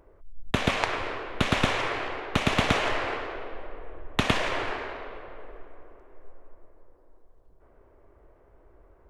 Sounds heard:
gunshot and gunfire, explosion